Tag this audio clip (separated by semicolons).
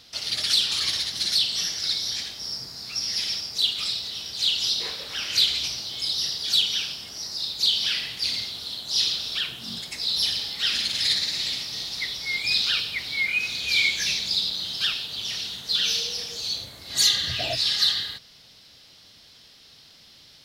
daytime; nature-ambience; Europe